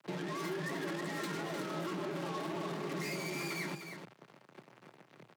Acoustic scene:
park